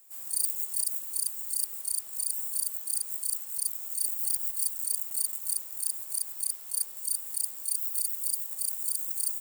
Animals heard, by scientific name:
Gryllus campestris